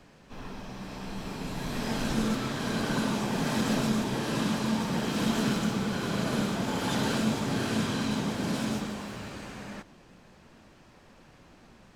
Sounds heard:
train, rail transport, vehicle